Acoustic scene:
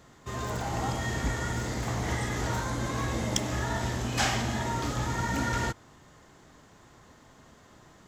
restaurant